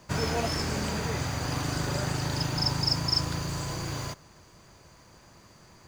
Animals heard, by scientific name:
Teleogryllus mitratus